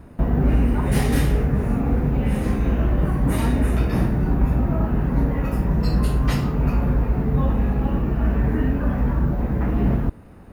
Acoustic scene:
restaurant